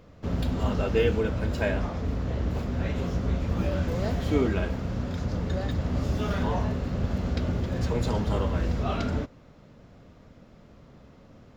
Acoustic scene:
restaurant